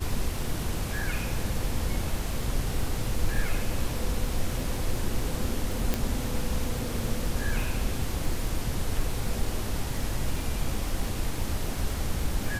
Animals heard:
Blue Jay